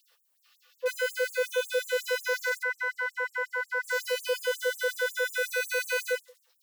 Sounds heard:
wind instrument and woodwind instrument, musical instrument, music